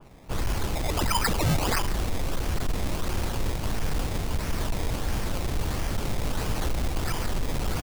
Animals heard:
Black-throated Green Warbler, Red-eyed Vireo